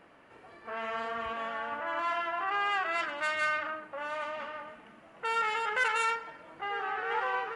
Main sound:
trumpet